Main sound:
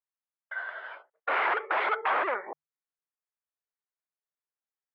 cough